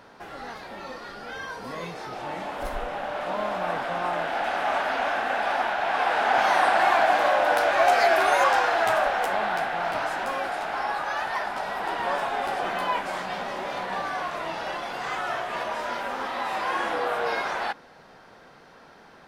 Soccer Stadium 06
Field-recording of a Dutch soccermatch.
Recorded in the Cambuur Stadium in Leeuwarden Netherlands.